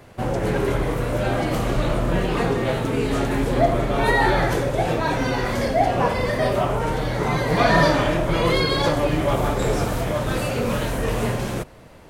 airport terminal gate lounge Dorval Montreal, Canada
Montreal, Dorval, airport, lounge, terminal